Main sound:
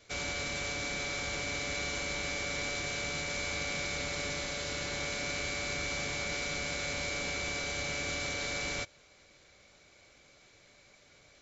pump